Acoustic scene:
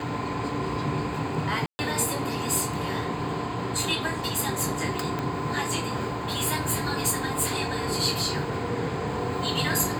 subway